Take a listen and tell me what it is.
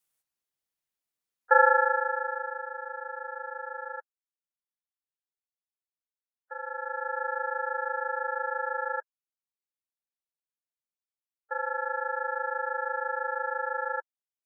Telefono - Pure Data
effect, fx, phone, ring, sound